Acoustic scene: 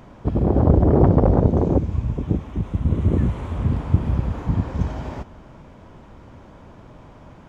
residential area